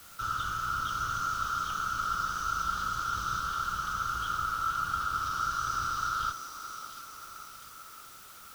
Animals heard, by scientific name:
Magicicada septendecula